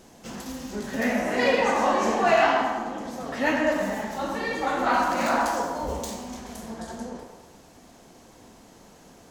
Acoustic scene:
crowded indoor